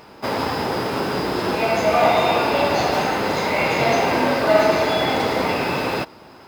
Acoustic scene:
subway station